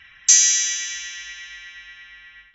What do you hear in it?
Exotic Electronic Percussion46
electronic, exotic, percussion